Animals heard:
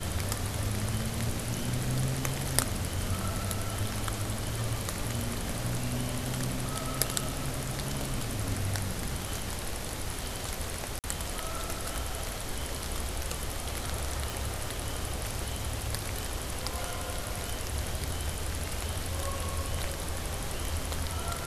Canada Goose